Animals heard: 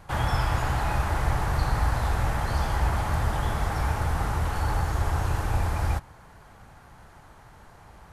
unidentified bird